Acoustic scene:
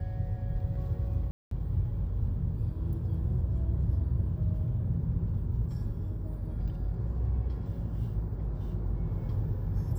car